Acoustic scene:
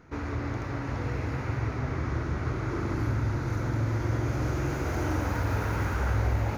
street